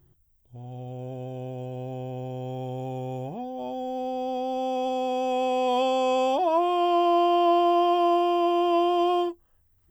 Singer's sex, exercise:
male, long tones